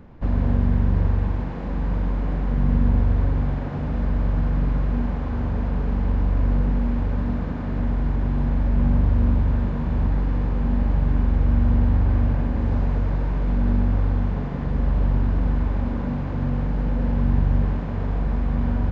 Metal Fan
Microwave with FX Chain
wind, soundscape, Metal, field-recording